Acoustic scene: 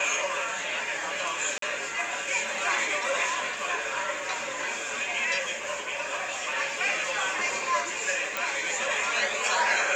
crowded indoor